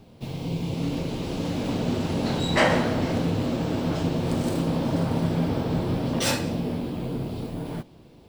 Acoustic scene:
elevator